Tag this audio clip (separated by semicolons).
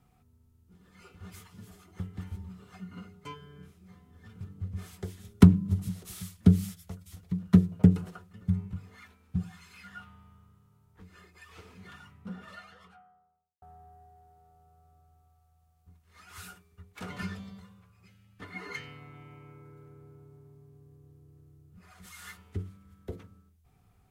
acoustic; cello; foley; grab; grabbing; guitar; handling; hollow; instrument; knock; knocking; manipulation; moving; piccolo; rub; rubbing; strings; violin; wood